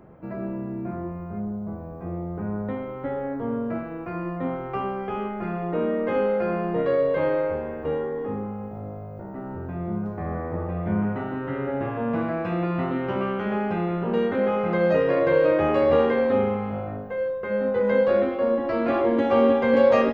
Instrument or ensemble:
solo piano